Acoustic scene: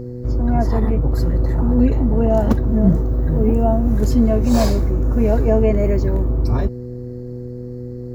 car